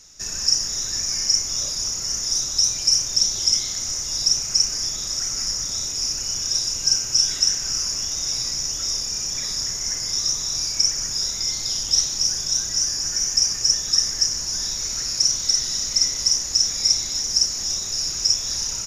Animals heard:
Collared Trogon, Dusky-capped Greenlet, Hauxwell's Thrush, Thrush-like Wren, Undulated Tinamou, Wing-barred Piprites